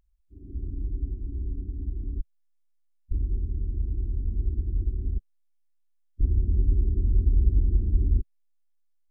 Anger Progression
Anger in a truck progressing.